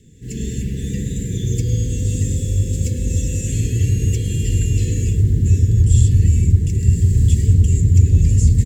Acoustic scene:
car